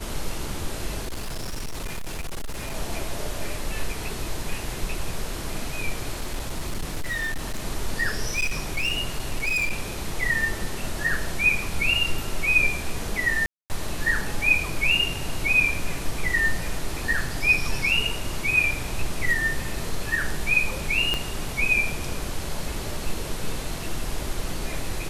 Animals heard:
Tropical Kingbird, Yellow-backed Oriole